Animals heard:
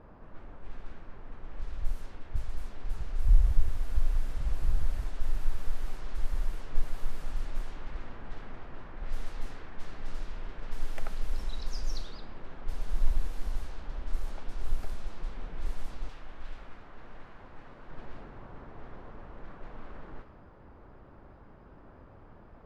Canada Warbler